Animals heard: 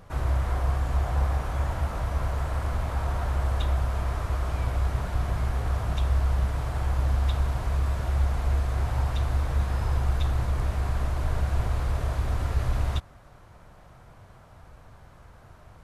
Red-winged Blackbird